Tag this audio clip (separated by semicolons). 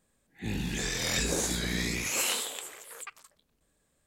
snort; moan; inhuman; brute; gasps; beast; breath; zombie; male; undead; horror; drool